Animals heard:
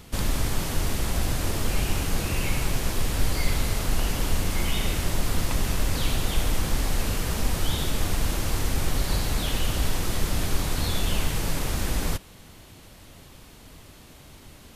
American Robin, Blue-headed Vireo